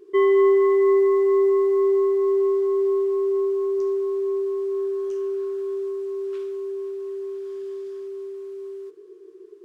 mono bell -7 G 16sec
Semi tuned bell tones. All tones are derived from one bell.